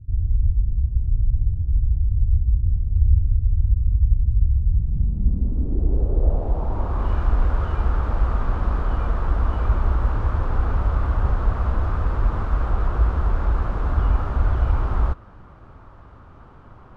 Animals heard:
American Robin